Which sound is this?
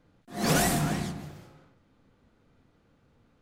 Effects recorded from the field of the ZOOM H6 recorder,and microphone Oktava MK-012-01,and then processed.
transition, noise, morph, woosh, swoosh, stinger, moves, futuristic, cinematic, Sci-fi, opening, dark, metal, abstract, glitch, metalic, hit, rise, game